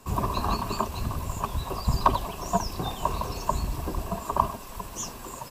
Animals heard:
Abyssinian Thrush